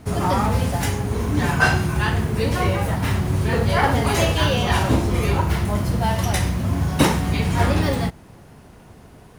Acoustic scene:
restaurant